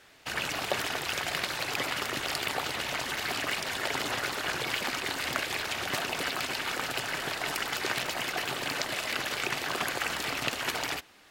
Water from a wooden fountain.
fountain, water, wooden-fountain